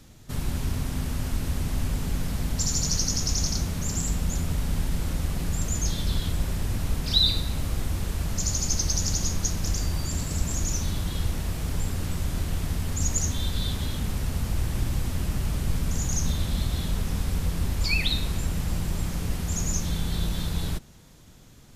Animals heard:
Black-capped Chickadee, Blue-headed Vireo